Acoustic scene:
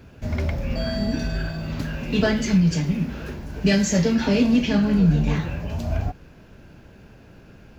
bus